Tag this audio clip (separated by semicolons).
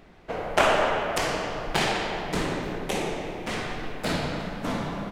castle; chamber; footsteps; majestic; medieval; reverb